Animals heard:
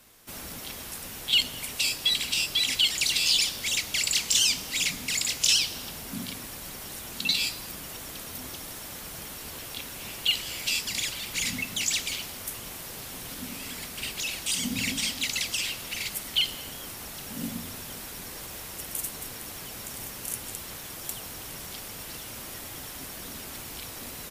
Fork-tailed Drongo, White-browed Sparrow-Weaver